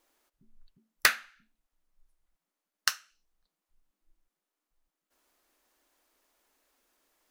A simple light switch being turned on and off.